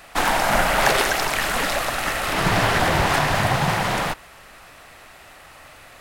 Waves on Beach 2
Waves on a beach
waves, water, beach, ocean